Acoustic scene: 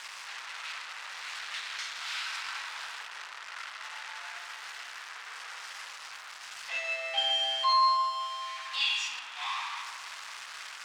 elevator